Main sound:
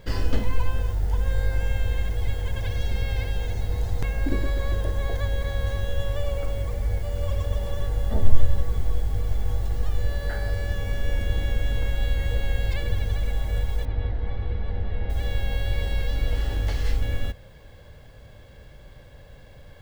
mosquito